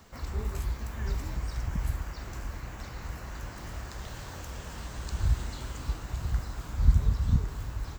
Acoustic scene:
residential area